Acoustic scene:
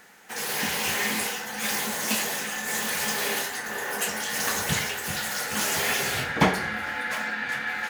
restroom